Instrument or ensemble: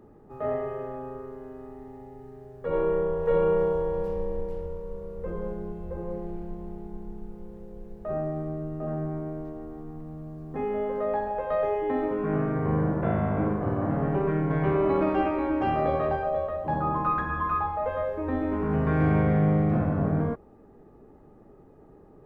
solo piano